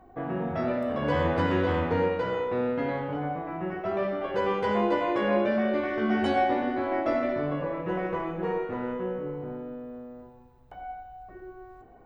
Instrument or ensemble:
solo piano